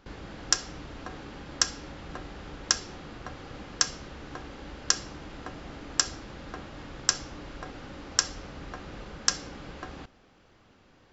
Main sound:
valve